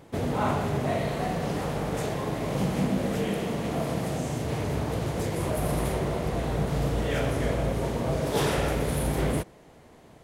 recorded on the atonal festival in berlin kraftwerk. nice athmospheric soundscape